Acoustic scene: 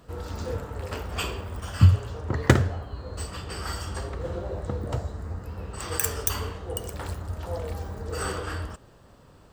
restaurant